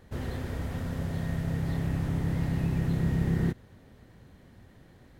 A blackbird sings and a helicopter passes around five o'clock p.m. on the sixteenth of June 2007 in Amsterdam. Recorded with an Edirol cs-15 mic plugged into an Edirool R09,